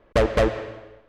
hope u like it did it on keyboard :D on ableton